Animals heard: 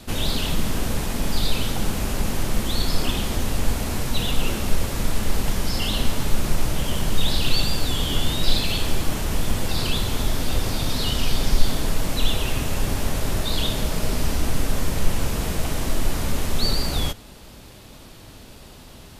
Eastern Wood pewee, Ovenbird, Red-eyed Vireo